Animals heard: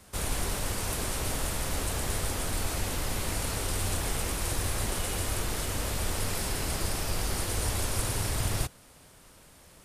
Orange-crowned Warbler, Steller's Jay